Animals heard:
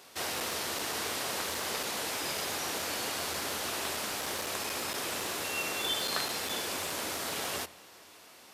Black-throated Green Warbler, Hermit Thrush